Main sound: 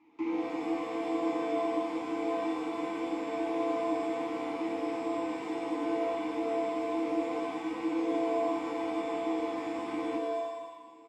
fan